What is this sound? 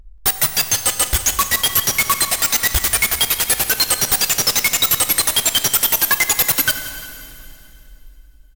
Metallic sound first granulated, then combfiltered, then waveshaped. Very resonant.`
comb, resonance, metal, waveshape, grain